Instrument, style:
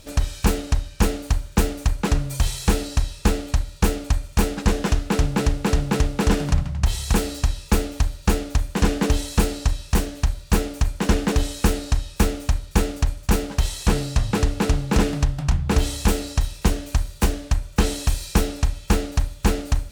drum kit, jazz